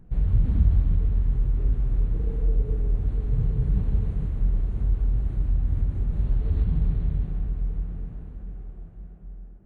horror windy ambiance
2 windy ambiance recorded by Blue Spark and Steinberg UR22 + white noise and 3 plugin
bogey, atmos, cinematic, amb, atmo, fx, ambiance, terrifying, creepy, movie-fx, wind, ambient, background-sound, Gothic, haunted, soundscape, general-noise, terror, atmosphere, windy, background, movie, atmospheric, weird, horror, ambience, white-noise